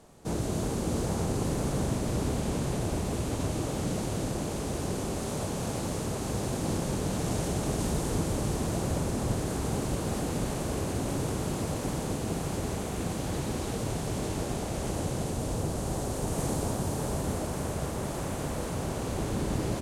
Playa Zipolite
Strong waves on the beach of Zipolite, estado de Oaxaca, Mexico. About 50m away from the sea.
2 x Primo EM272
beach, coast, field-recording, mexico, oaxaca, ocean, playa, sea, seaside, waves, zipolite